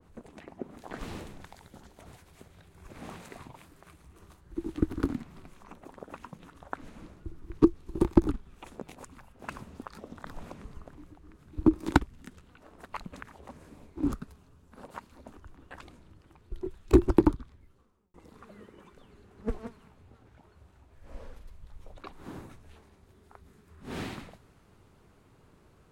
horse chewing tree bark
a field recording of a horse biting off and chewing tree bark. the flies heard on the background were circling around the horse's eyes.
PCM M10
animal, chewing, eating, flies, nature, tree, tree-trunk